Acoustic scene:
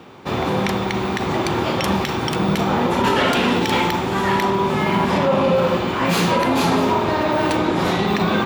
restaurant